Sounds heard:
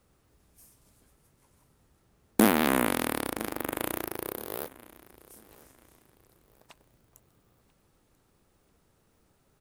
fart